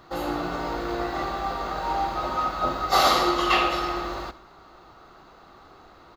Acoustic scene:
cafe